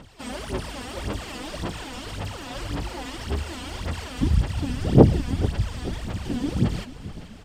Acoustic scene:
street